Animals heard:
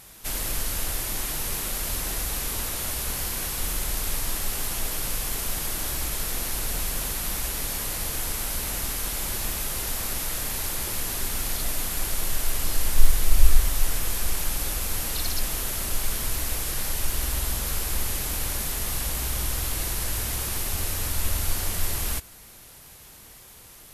Warbling White-eye